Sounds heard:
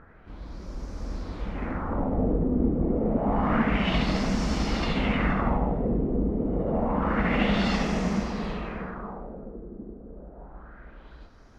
subway and metro and underground, rail transport, vehicle